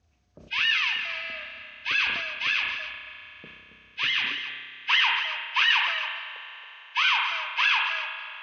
Squeeky Toy
Sound of dog chew/squeaky toy being squeaked